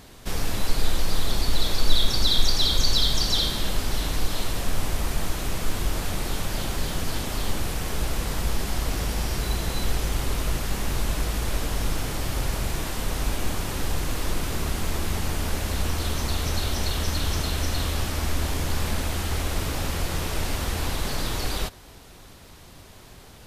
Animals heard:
Black-throated Green Warbler, Ovenbird